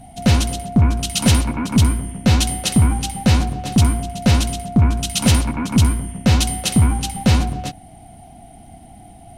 120bpm Loop P106
Processed acid-loop 120 bpm with drums and human voice